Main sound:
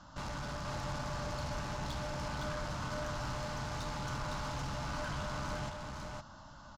pump